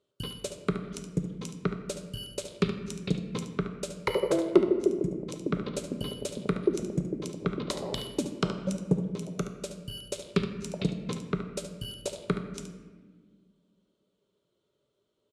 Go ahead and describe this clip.
disturbed nest
minimal techno loop, about an disturbed bird nest.
industrial, loops, machines, minimal, techno